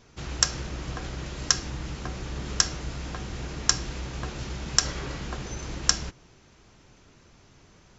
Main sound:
valve